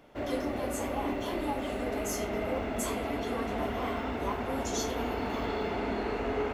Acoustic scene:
subway